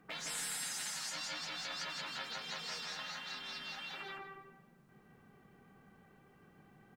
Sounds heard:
trumpet, brass instrument, musical instrument, music